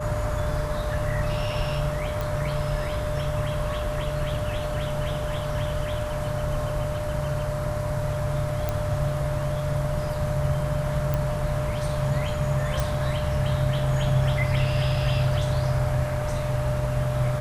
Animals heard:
Northern Cardinal, Northern Flicker, Red-winged Blackbird